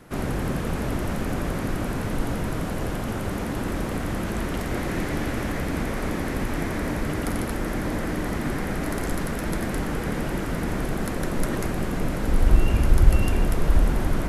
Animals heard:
Tufted Titmouse